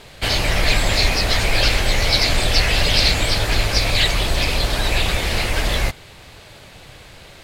Lots of skylarks
EDIT: Starlings, not skylarks!!
The sound of a lot of starlings, sitting in trees just about 150 m away from where i was standing. In the background the farmers are busy in the fields harvesting, so you might hear some noise from tractors. This was recorded from my garden, with a Sony minidisc MZ-R30 with binaural in-ear microphones.